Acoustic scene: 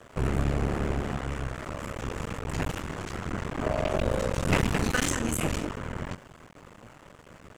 bus